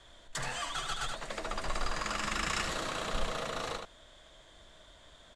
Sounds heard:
engine starting, bus, motor vehicle (road), vehicle, engine